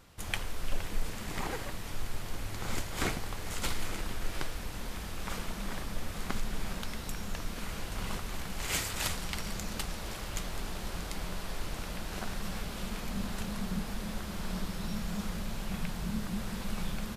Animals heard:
American Redstart